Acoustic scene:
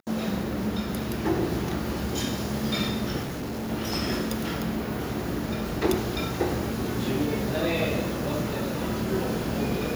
restaurant